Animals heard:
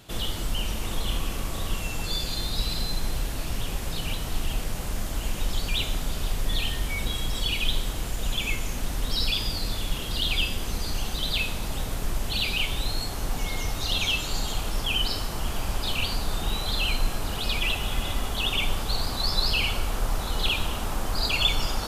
Black-capped Chickadee, Blackburnian Warbler, Eastern Wood pewee, Hermit Thrush, Red-eyed Vireo